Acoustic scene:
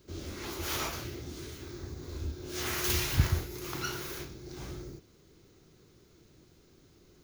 elevator